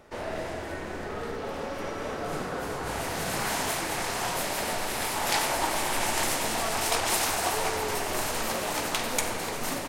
Shopping mall in recorded, in MS stereo, same recording dif mics